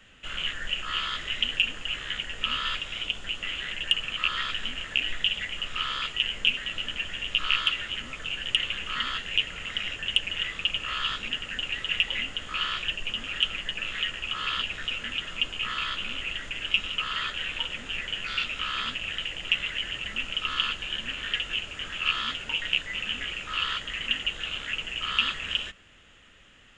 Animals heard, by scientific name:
Boana bischoffi, Boana faber, Leptodactylus latrans, Scinax perereca, Sphaenorhynchus surdus